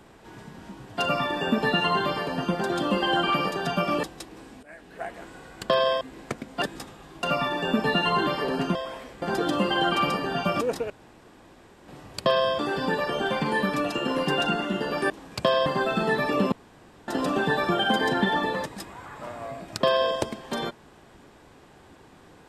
WOF slots6
Casino background noises, slot machine noises, clicking, players laughing and making comments, Wheel of fortune bell,
money, field-recording, spinning-wheel, slot, clicking, machine, jack-pot, casino